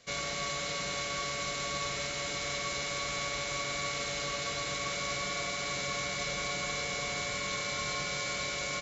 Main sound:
pump